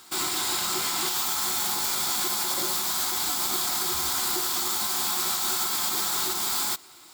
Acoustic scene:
restroom